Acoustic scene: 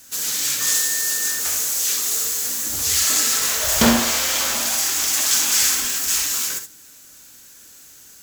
restroom